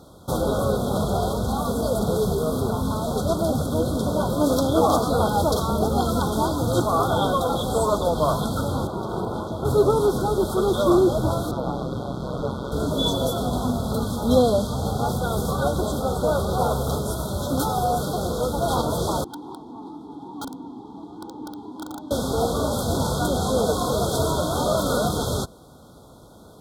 walla market croatian XY
Unprocessed recording of market walla. Language: croatian.
field-recording, market